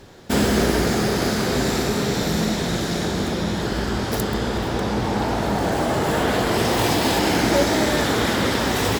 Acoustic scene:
street